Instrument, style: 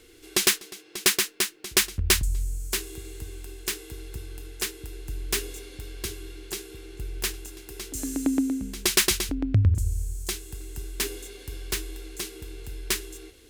drum kit, latin